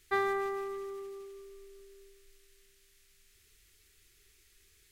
2 octave g, on a nylon strung guitar. belongs to samplepack "Notes on nylon guitar".